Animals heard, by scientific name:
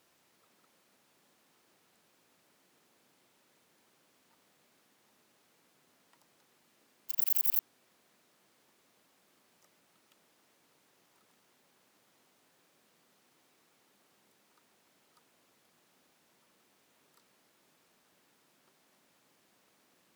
Antaxius chopardi